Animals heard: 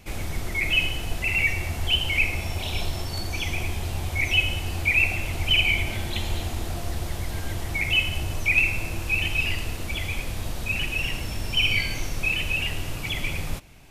American Robin, Black-throated Green Warbler